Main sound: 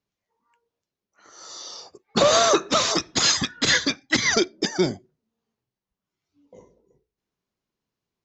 cough